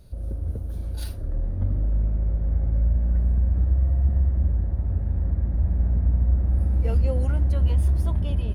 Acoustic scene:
car